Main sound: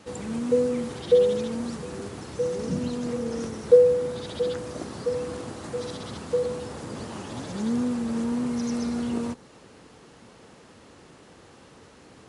cowbell